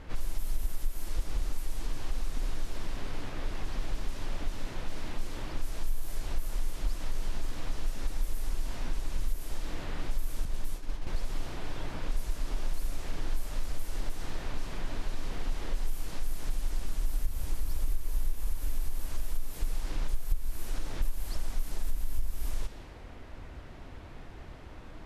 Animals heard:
American Pipit